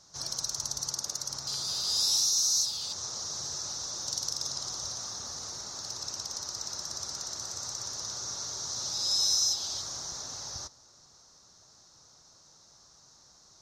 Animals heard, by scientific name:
Magicicada cassini